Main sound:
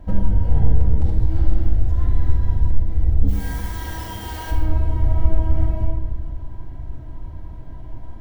mosquito